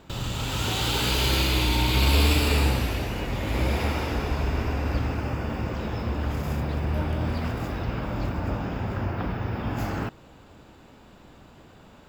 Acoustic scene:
street